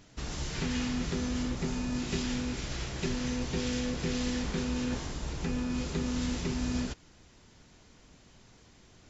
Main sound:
slide rail